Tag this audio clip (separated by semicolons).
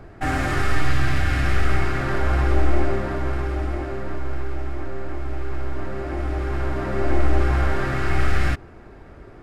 background; granular; processed